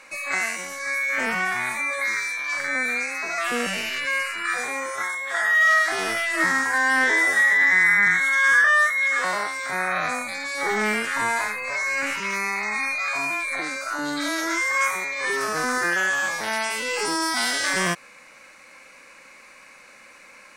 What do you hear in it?
Singing alien
An awful song by an alien who would never make it to Alien’s Got Talent! Sample generated via computer synthesis.